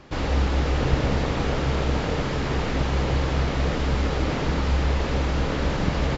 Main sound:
fan